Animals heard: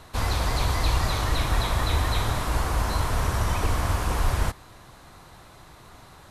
Northern Cardinal